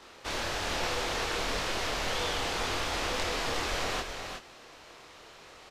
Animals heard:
Blue-headed Vireo, Mourning Dove